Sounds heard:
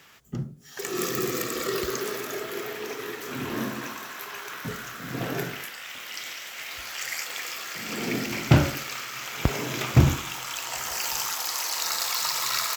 running water, wardrobe drawer open close